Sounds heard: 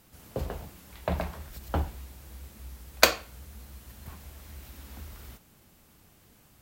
footsteps, light switch